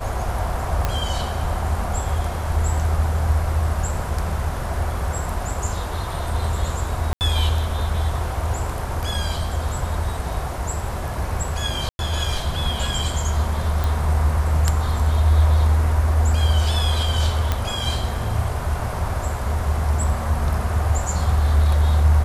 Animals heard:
Black-capped Chickadee, Blue Jay